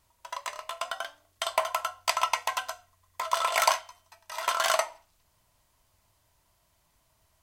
short sample of playing guirro
ethno, short, guirro